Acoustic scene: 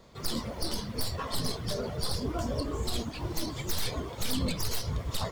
park